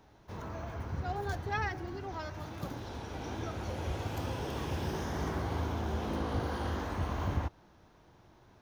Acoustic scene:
street